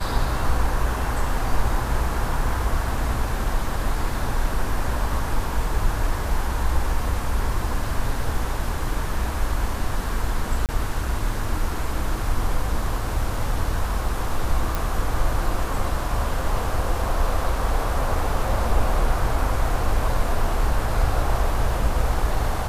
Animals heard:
Ovenbird